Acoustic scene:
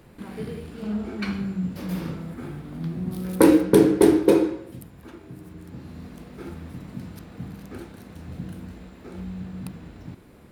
cafe